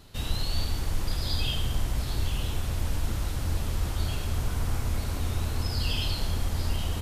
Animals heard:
Eastern Wood pewee, Red-eyed Vireo, Scarlet Tanager